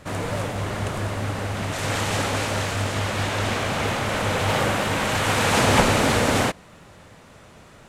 Beach - Waves & People
Recorded on Laguna Beach, CA in close proximity to the waves. There were other people on the beach so you'll hear them in the background as well.
Recorded outside with a Zoom H5 using the stereo microphones that come with it.
I would still appreciate it if I could see/hear the project this sound file was used in, but it is not required.
field-recording, water